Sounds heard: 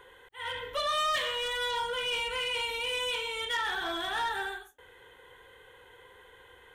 human voice